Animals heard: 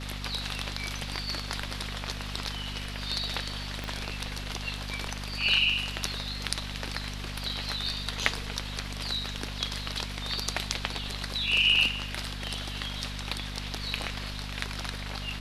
Apapane, Omao